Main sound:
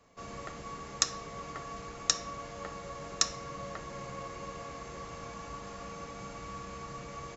valve